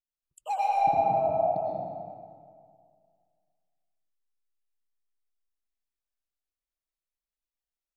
huhu huhu huhu hu